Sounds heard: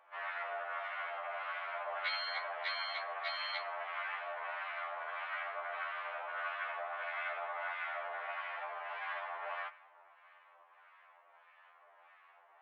microwave